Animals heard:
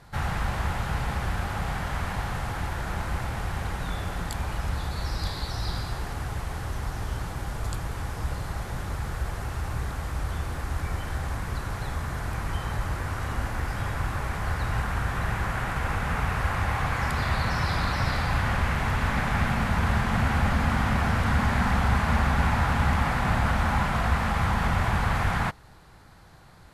Common Yellowthroat